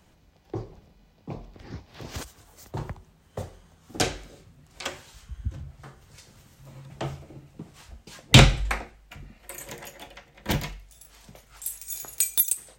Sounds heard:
door open close, footsteps, keychain